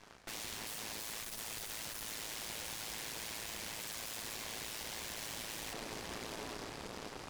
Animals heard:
Rufous-naped Wren, Tropical Kingbird